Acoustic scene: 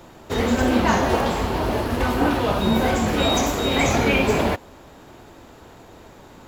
subway station